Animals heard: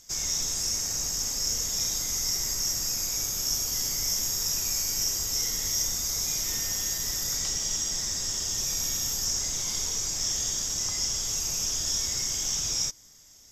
Amazonian Motmot, Hauxwell's Thrush, Rufous-fronted Antthrush